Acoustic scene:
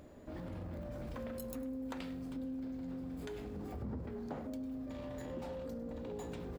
restaurant